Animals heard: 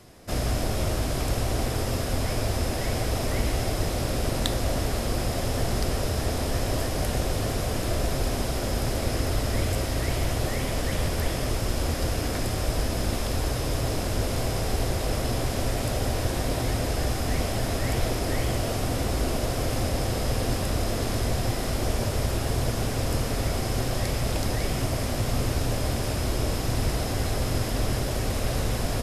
Northern Cardinal